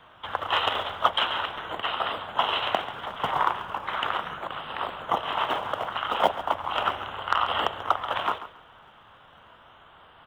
hiking gravel and dried leaves
Footstep sound on gravel road with dried leaves.